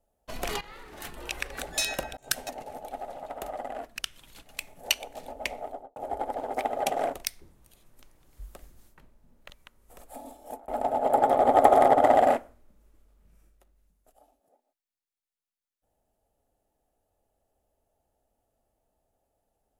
SonicPostcard GEMSEtoy Prokop1 - 16:05:14 09.22
Switzerland, Sonic, Postcard, TCR